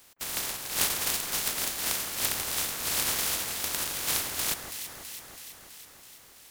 LEAVES CRACKLING
leaves autumn crackling